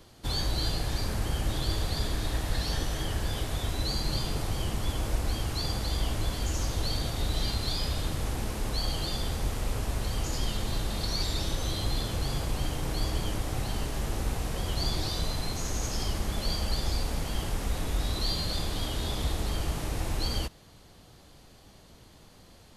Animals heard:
American Goldfinch, Black-capped Chickadee, Eastern Wood-Pewee